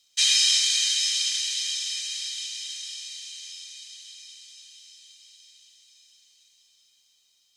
Reverse Cymbal
Digital Zero